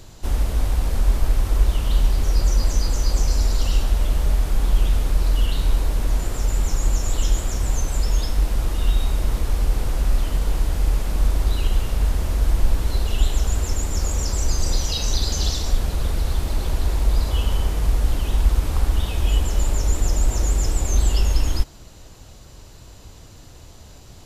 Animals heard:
Black-and-white Warbler, Canada Warbler, Nashville Warbler, Red-eyed Vireo